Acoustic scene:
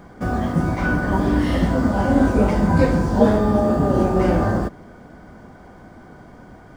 cafe